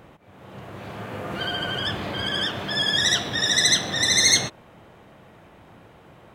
20190323.kestrel.male.female
A male Lesser Kestrel (Falco naumanni) screeching, then answer from the female in her own distinctive voice. City hum in background. Recorded in late afternoon on my rooftop, using Audiotechnica BP4025 into Sound Devices Mixpre-3 with limiters off.